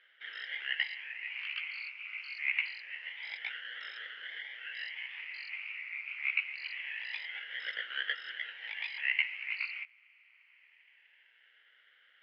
Aggressively (but effectively) EQ'd to remove a nearby gas generator. This is excerpt one of two.